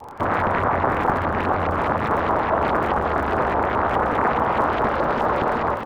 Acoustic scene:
subway station